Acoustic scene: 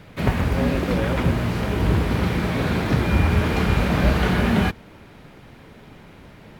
residential area